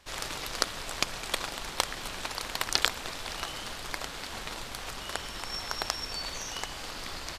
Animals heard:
Black-throated Green Warbler, Pine Warbler, Unknown